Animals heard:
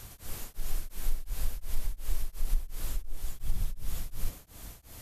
Rock Wren, White-crowned Sparrow